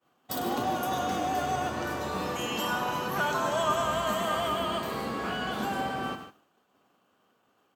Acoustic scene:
street